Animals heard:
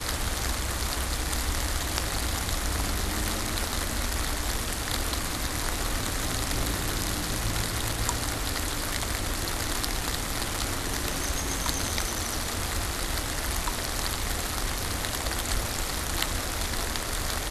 Downy Woodpecker